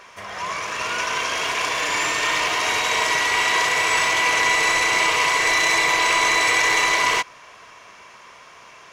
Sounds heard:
domestic sounds and home sounds